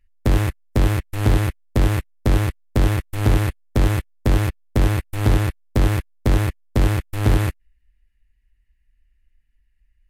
Ritmo métrica binaria de 4 pulsos y 4 compases. El sonido agudo marca la síncopa.
Síncopa --> 9
Binary metric rhythm of 4 pulses and 4 compasses. The high sound marks the syncopation.
Syncope --> 9